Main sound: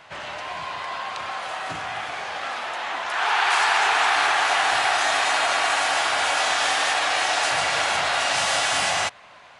shout